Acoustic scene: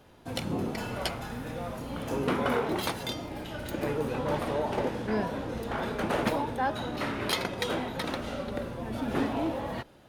crowded indoor